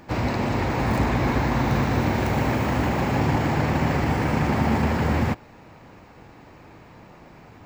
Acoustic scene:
street